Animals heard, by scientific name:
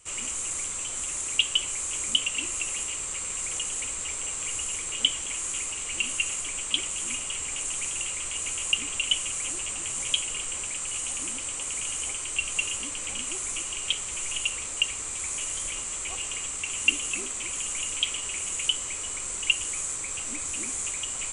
Leptodactylus latrans, Sphaenorhynchus surdus